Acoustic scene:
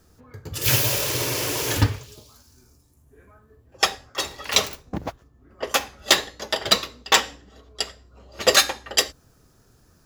kitchen